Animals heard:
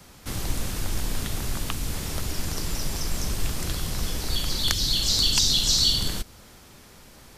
Blackburnian Warbler, Ovenbird